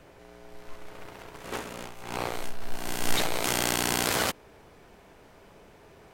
Iphone 7 Electromagnetic Sounds 02
Iphone 7 electromagnetic sounds
LOM Elektrosluch 3+ EM mic